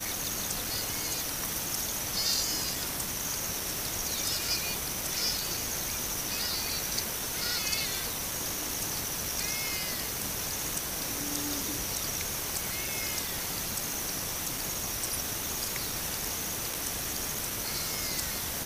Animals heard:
Hadada Ibis